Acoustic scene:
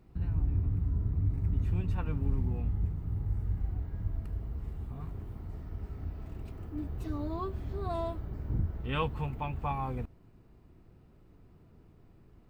car